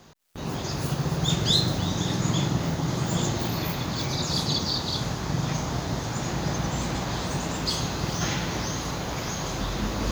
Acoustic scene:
park